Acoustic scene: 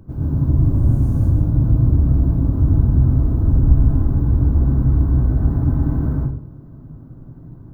car